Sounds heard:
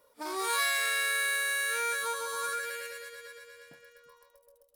harmonica, musical instrument, music